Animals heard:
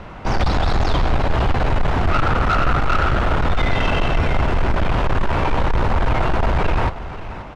American Crow, Chestnut-sided Warbler, Wood Thrush